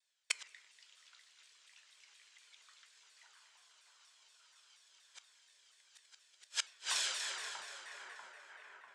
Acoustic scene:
restroom